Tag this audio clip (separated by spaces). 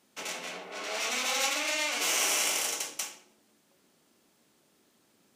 creaking door open